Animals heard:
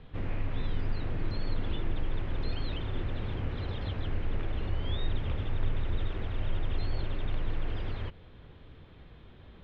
Hawaii Amakihi, Warbling White-eye